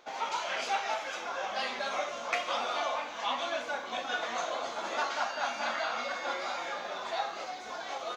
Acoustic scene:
restaurant